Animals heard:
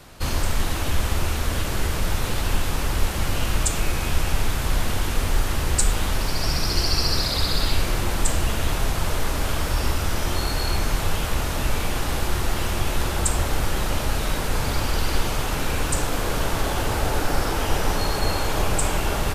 American Robin, Black-throated Blue Warbler, Black-throated Green Warbler, Eastern Chipmunk, Pine Warbler